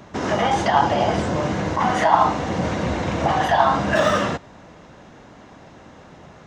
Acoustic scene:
subway